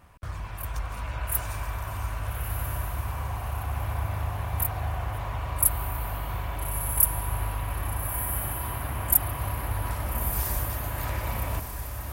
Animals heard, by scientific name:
Pholidoptera griseoaptera